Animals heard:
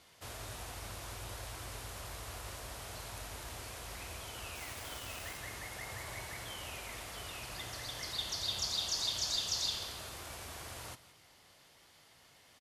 Northern Cardinal, Ovenbird